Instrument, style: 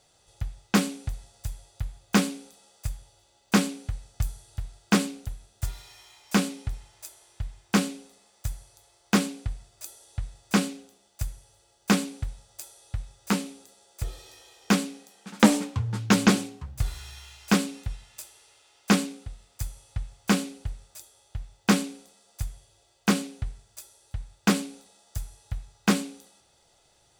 drum kit, rock